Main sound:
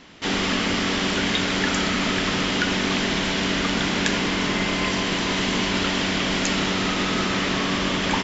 pump